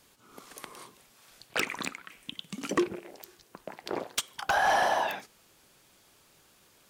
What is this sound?
Drinking a beer recorded on DAT (Tascam DAP-1) with a Sennheiser ME66 by G de Courtivron.